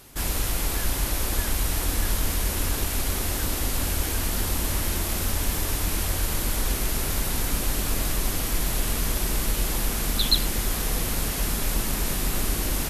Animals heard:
Eurasian Skylark